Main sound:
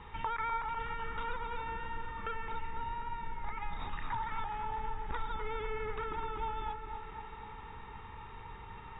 mosquito